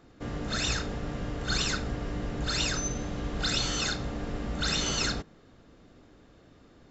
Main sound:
slide rail